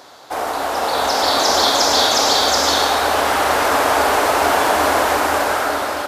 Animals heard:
Ovenbird